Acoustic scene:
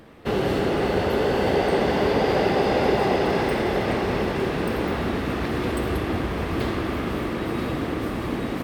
subway station